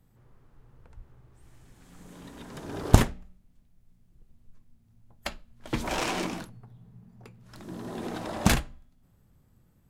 RG Window
Five various speeds and intensities of a sliding window opening and closing.
slide, close, open, window